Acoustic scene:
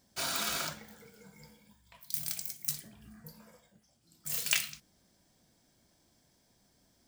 restroom